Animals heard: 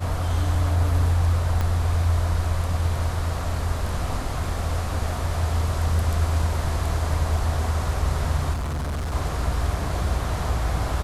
unidentified bird